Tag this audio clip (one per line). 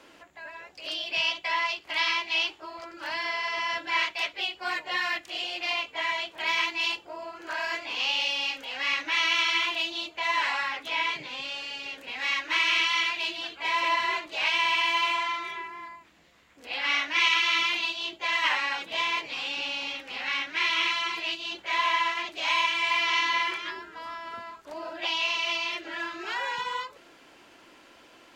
amazon
brasil
brazil
caiapo
chant
female-voices
field-recording
indian
indio
kayapo
music
native-indian
rainforest
ritual
tribal
tribe
tribo
voice